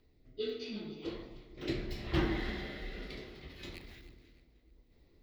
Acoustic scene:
elevator